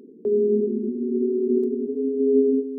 ROMAGNOLI Marine 2016 2017 hypotheticalstarship
The idea is to give the impression of a strange object movement, like a starship. The sound was made from a tone DFTM to which I applied a reversal of direction, a reverberation , while changing the speed and height (working on the bass and treble)
Selon Schaeffer:
N continu tonique
Masse: son seul tonique
Allure: vivante
Timbre: Brillant
Grain: légèrement granuleux
Dynamique: attaque douce et lente
Profil mélodique: Serpentine
Profil de masse: Calibre
science-fiction, strange, atmosphere